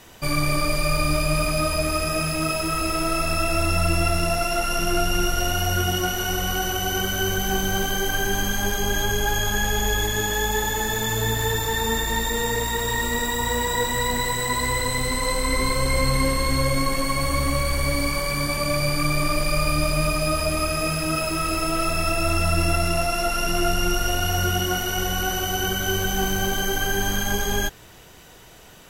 Pitch Paradox up
This is an example of the 'pitch paradox' listen to the rising pitch, and it seems to keep rising forever, which is impossible, hence the paradox :)
pitch, rising, shepard-scale